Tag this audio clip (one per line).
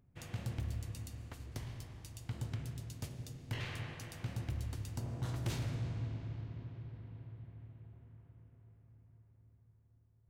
drums
kong